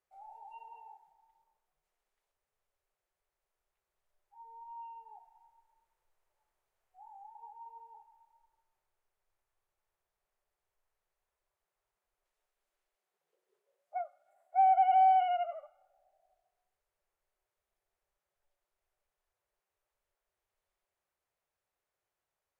A stereo field-recording of two male Tawny Owls (Strix aluco) hooting; one in the distance and the other much closer, there is another bird that chirps as well. The reverb is natural from the surrounding hills, not processed. Rode NT4 > FEL battery pre-amp > Zoom H2 line in
bird, birds, field-recording, hoot, hoots, owl, owls, stereo, strix-aluco, tawny-owl, xy